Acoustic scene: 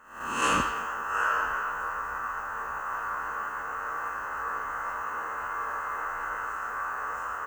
elevator